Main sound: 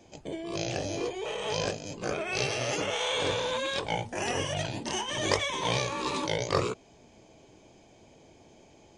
pig oink